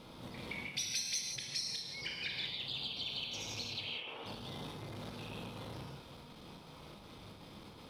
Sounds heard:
bird vocalization and bird call and bird song, bird, wild animals, animal